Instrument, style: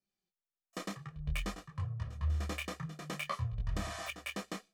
drum kit, soul